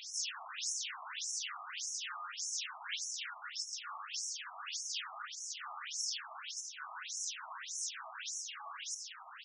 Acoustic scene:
subway station